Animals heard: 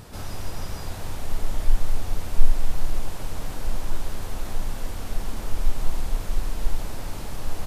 Yellow-rumped Warbler